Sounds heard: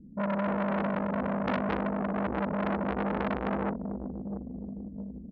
microwave, phone ringing, running water